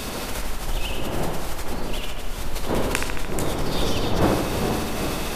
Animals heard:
Ovenbird, Red-eyed Vireo